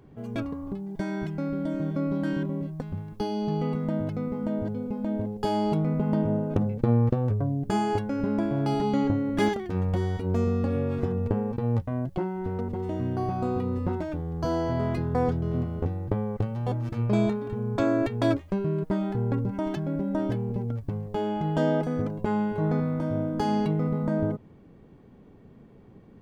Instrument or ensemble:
acoustic guitar